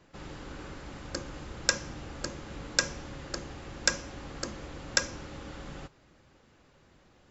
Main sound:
valve